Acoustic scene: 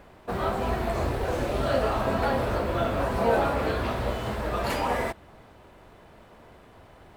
cafe